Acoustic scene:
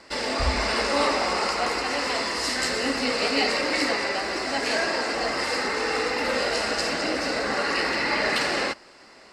subway station